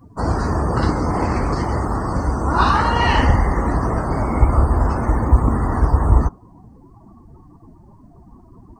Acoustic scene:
park